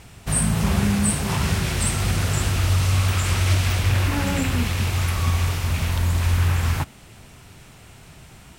201006 Tichindeal VillageOutskirt Evening st
An early autumn evening on the outskirts of the Transsylvanian village of Țichindeal/Romania. Crows and jackdaws can be heard, as well as some villagers talking and a car passes on the muddy street in the middle of the recording.
Recorded with a Rode NT-SF1 and matrixed to stereo.
Romania, Transsylvania, countryside, field-recording, birds, ambience, people, rural, village